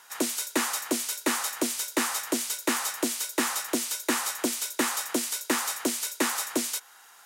Rhythm 4b 170BPM
Without kick drum. Hardcore 4 x 4 rhythm for use in most bouncy hardcore dance music styles such as UK Hardcore and Happy Hardcore
rave, 170bpm, hardcore, rhythm